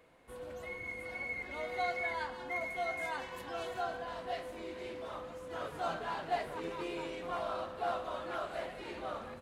Nos portamos bien, no somos putas. Canto de una mujer que aplaude mientras se aleja. Nosotras decidimos como nos vestimos con una sirena de fondo. Fuera la iglesia, de todas las escuelas.